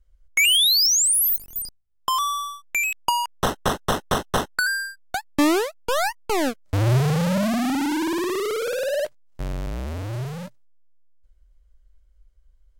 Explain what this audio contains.
classic 8 bit SFX I made for a video game animation. At then end there's a bunch of sweeps as I tried to record the exact sweep I needed.
Coins, jumps, sweeps, sparkles, running
video, jumps, 8, game, running, nes, tones, bit, coins